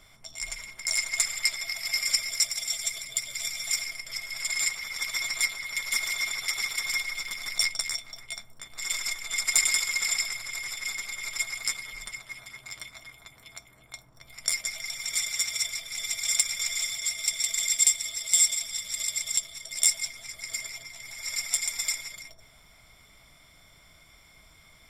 A glass marble spun in a small clay pot.